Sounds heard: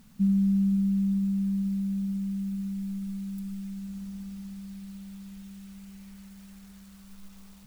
piano, keyboard (musical), musical instrument, music